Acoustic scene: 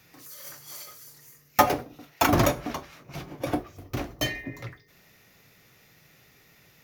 kitchen